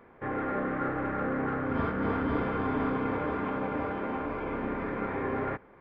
Vibrant pads and drones in this ambient texture.Ambient texture. 90 bpm 4/4. Duration: 5 bars.